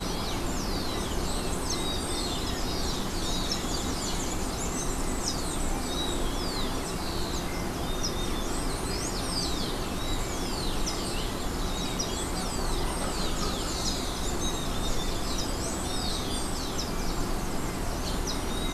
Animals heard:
unidentified bird